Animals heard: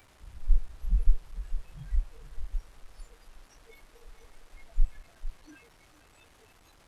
American Pipit